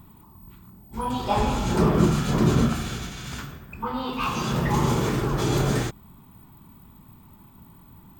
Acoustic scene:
elevator